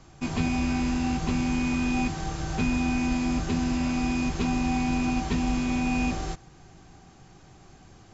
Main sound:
slide rail